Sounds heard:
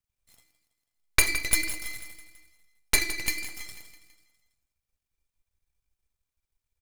glass